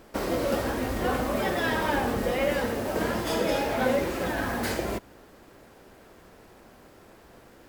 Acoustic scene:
restaurant